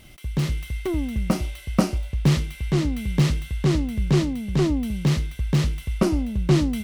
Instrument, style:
drum kit, punk